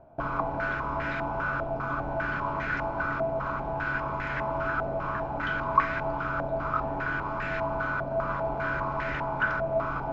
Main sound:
pump